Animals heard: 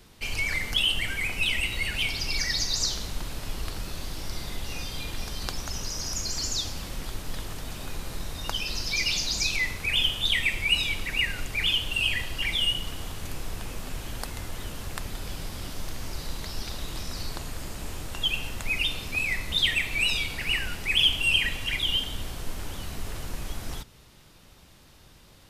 Chestnut-sided Warbler, Common Yellowthroat, Hermit Thrush, Red-eyed Vireo, Rose-breasted Grosbeak